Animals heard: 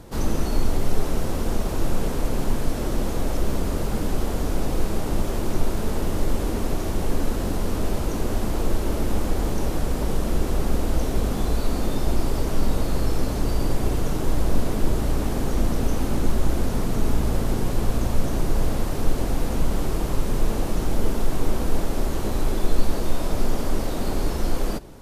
Winter Wren